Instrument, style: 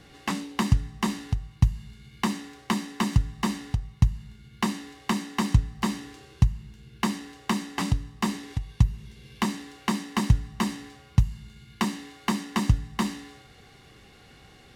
drum kit, rock